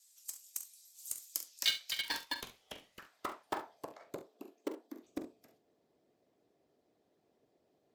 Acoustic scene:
kitchen